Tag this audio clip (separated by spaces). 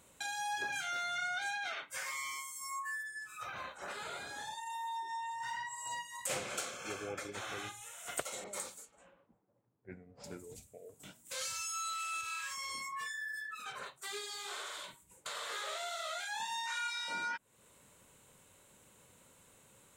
Opening Closing Close Gate Creepy Squeak Garage Door Creaking Open Horror Squeaking Metal Creak